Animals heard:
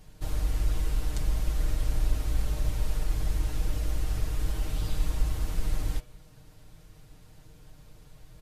Alder Flycatcher